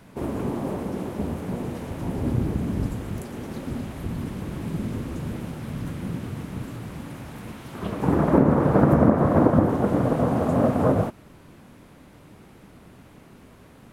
Thunder with rain
Two single thunder sounds (one soft and one louder) with rain in background, on a summer night. As I recorded it on my balcony, you can hear the gutter drip too.
Recorded with a Tascam DR-05. No post-process.
balcony, drip, gutter, lightning, nature, night, rain, storm, summer, thunder, thunder-storm, thunderstorm, weather